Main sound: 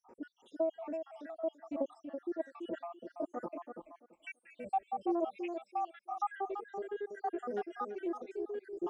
saxophone